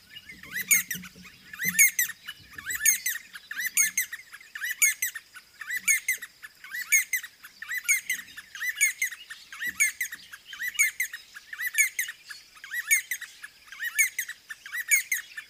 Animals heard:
D'Arnaud's Barbet